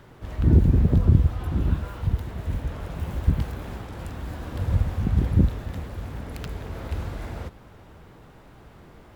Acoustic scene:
residential area